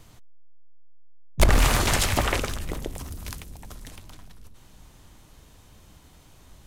Explosion Debris Short Stereo
Explosions and Debris (x3). Edited version with sounds of my personnal library. The last one have a longer tail (<5sc).
Gear : Rode NTG4+, Tascam DR05, Zoom H5.
short, explode, explosion, explosive, boom, bang, detonate, bomb, detonation, debris